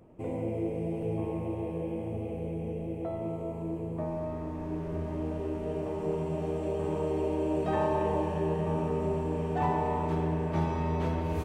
Orchestra Music
Track: 59/100
Genre: Epic orchestra
My random left over orchestra